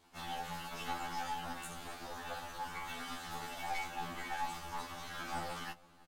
draining the tub
The sound of a bathtub being drained. Amplification and compression used.